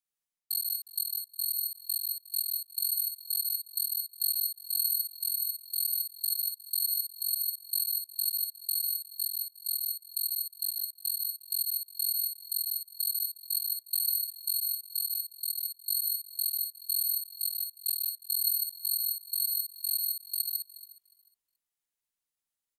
Crickets synthesized using four enveloped sine waves. Envelopes determined by analysis of real cricket sounds fit to Gaussian distributions.